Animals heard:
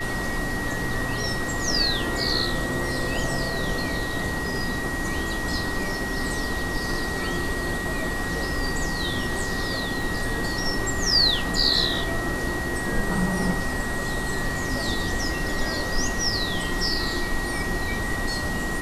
Rufous-collared Sparrow